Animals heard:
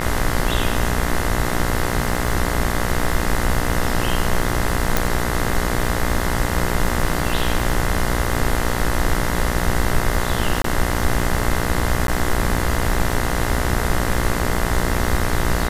Ovenbird, Red-eyed Vireo